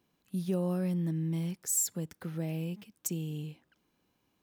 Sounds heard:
female speech and woman speaking, speech, human voice